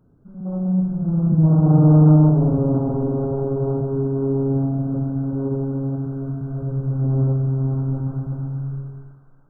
Deep Metal Hull Scrape
hull, metal, scrape, ship, sub